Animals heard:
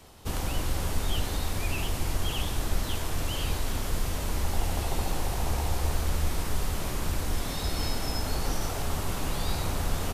Black-throated Green Warbler, Hermit Thrush, Pileated Woodpecker, Scarlet Tanager